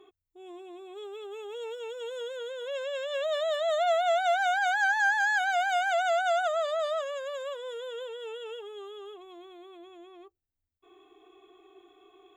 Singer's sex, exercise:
female, scales